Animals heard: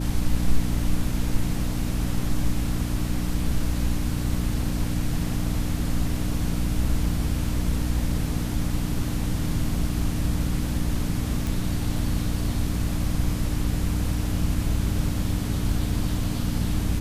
Ovenbird